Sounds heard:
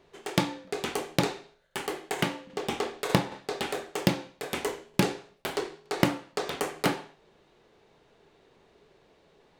drum, drum kit, percussion, musical instrument, music